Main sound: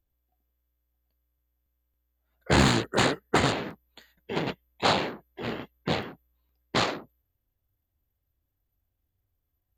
throat clearing